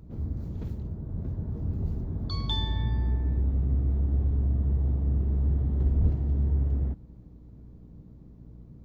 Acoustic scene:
car